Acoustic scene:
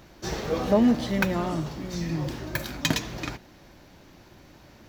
restaurant